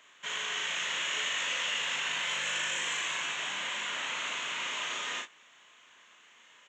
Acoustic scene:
street